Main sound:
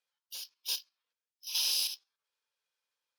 sniff